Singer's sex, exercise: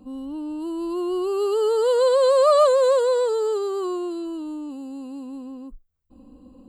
female, scales